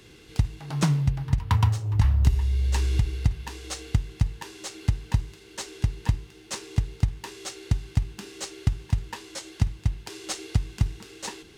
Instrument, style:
drum kit, latin